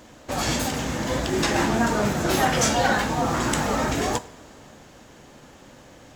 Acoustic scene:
restaurant